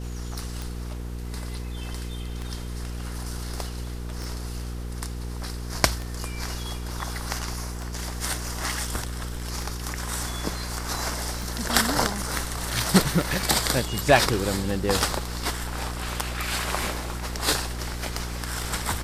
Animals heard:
American Redstart, Hermit Thrush